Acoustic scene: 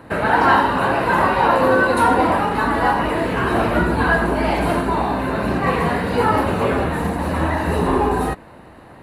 cafe